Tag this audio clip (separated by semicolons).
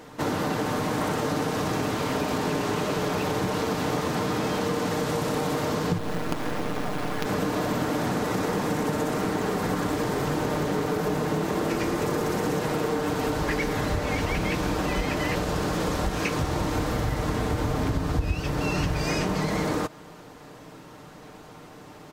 Omsk; Russia; athmosphere; noise; park; victory-park